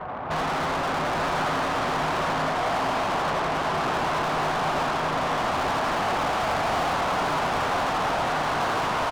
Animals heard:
Common Grackle